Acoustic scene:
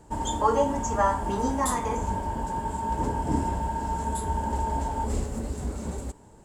subway